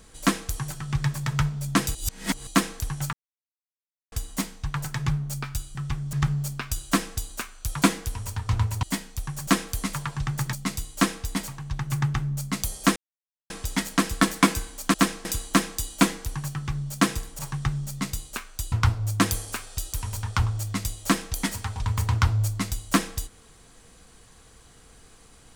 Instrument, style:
drum kit, latin